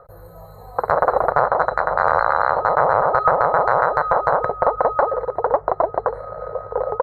cukraus dangtelis stoja2
metal lid spinning on various surfaces, hit by other objects
spin, metal, lid